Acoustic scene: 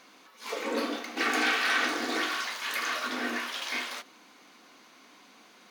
restroom